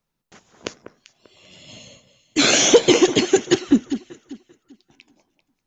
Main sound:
cough